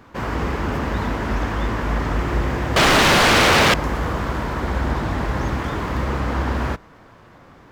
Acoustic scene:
street